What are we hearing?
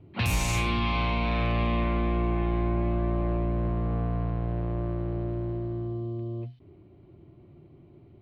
10 Bb death metal guitar hit
Guitar power chord + bass + kick + cymbal hit